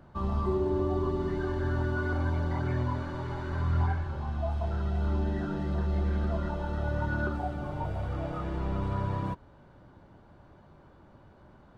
The Off-World 2049
Blade Runner Inspired Pack.
Futuristic - Space Vibes - Melancholic
[1] This loop was Made from scratch In Fl studio.
[3] Comment for more sounds like this!
Make sure to credit and send me if you end up using this in a project :)!